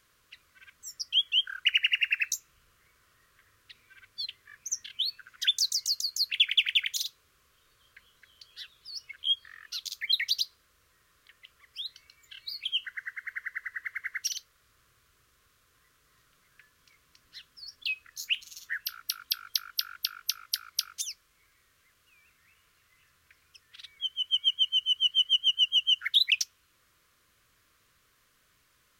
Nightingale song 2
Recorded at the same place as Nightingale song one ( forest north ofCologne, Germany), just one year later, in May 2003. In the background onecan hear the typical bird chorus of an early spring evening. Vivanco EM35 with preamp into Sony DAT-recorder.
field-recording, nightingale, bird, rossignol, spring, nature, usignolo, birdsong, rossinyol, forest, nachtegaal